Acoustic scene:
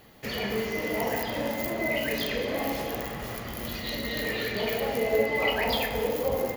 subway station